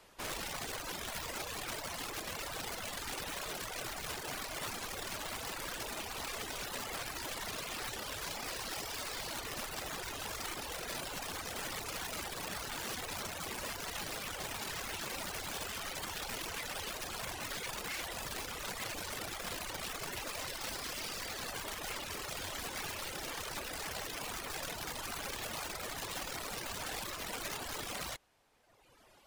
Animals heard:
American Robin, Orange-crowned Warbler